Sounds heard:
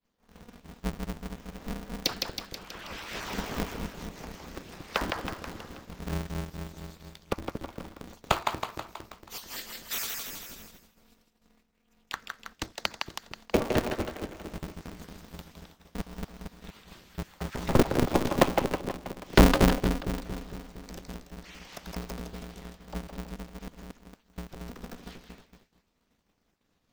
footsteps, keyboard typing, light switch